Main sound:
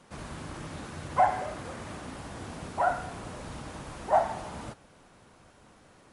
rooster crow